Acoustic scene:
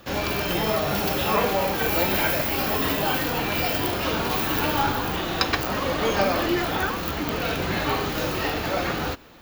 restaurant